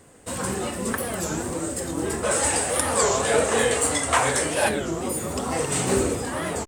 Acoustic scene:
restaurant